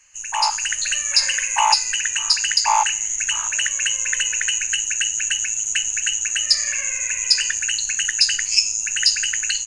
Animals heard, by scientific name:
Dendropsophus nanus, Leptodactylus podicipinus, Physalaemus albonotatus, Scinax fuscovarius